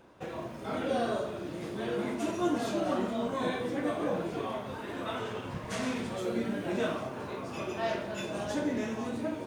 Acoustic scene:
crowded indoor